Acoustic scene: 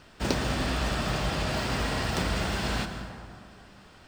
street